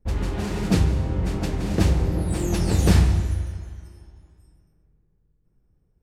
Jingle Lose 00
A dark and serious orchestral jingle lose sound to be used in fantasy games. Useful for when a character is dead, an achievement has failed or other not-so-pleasant events.
death, epic, fail, fantasy, game, gamedev, gamedeveloping, gaming, indiedev, indiegamedev, jingle, lose, lost, sfx, video-game, videogames